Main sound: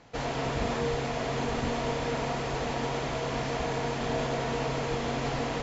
fan